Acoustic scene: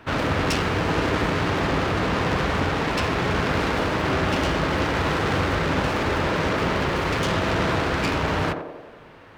subway station